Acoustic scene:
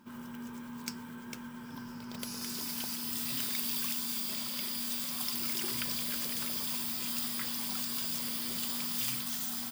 restroom